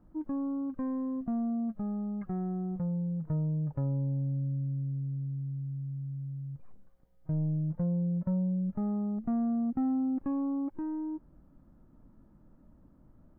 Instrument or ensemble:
electric guitar